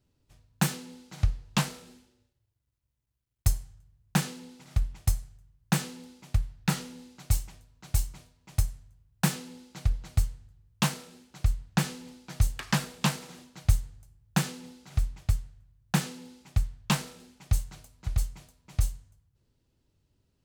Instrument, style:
drum kit, hiphop